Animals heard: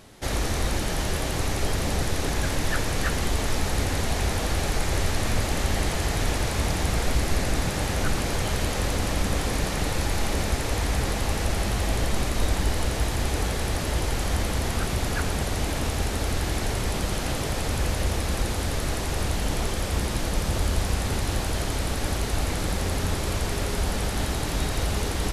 American Robin